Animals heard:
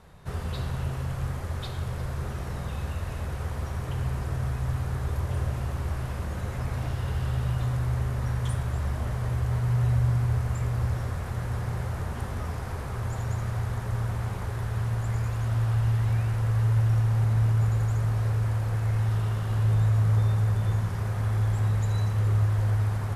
Black-capped Chickadee, Red-winged Blackbird, Song Sparrow